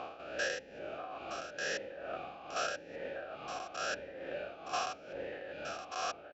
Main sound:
valve